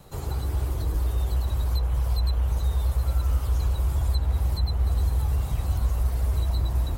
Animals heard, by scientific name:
Ornebius aperta